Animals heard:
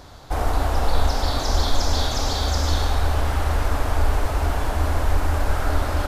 Ovenbird